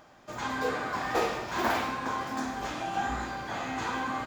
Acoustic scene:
cafe